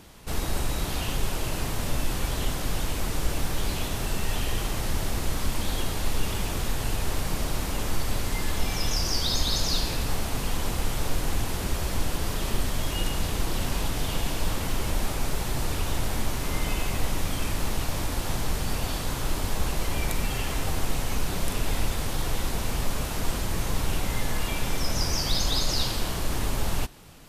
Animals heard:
Chestnut-sided Warbler, Red-eyed Vireo, Wood Thrush